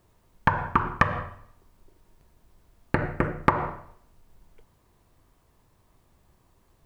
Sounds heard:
knock, door, domestic sounds and home sounds